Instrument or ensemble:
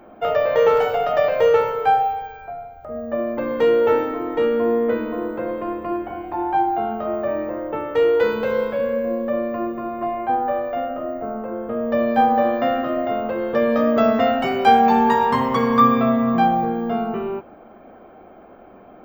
solo piano